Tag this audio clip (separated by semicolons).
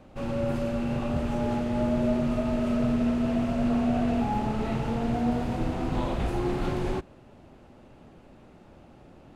transport; train; seoul